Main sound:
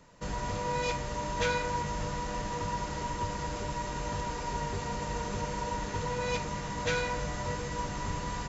slide rail